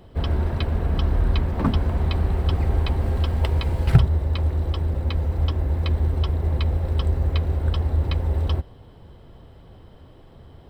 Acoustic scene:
car